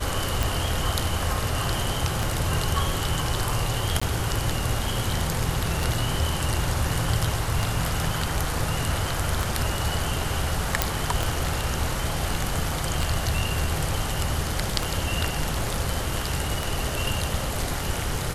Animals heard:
Canada Goose